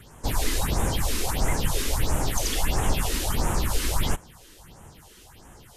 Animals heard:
Somali Tit